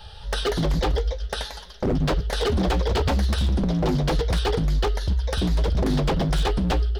120 Brettles Beat
It's four breaks back to back. I've applied an amplitube effect to it. The samples I used can be found here:
This was posted for the mini dare continuum 4 challenge which can be found here: